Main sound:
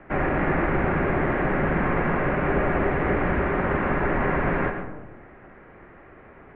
fan